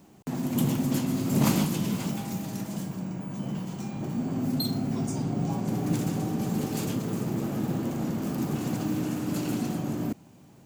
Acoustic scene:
bus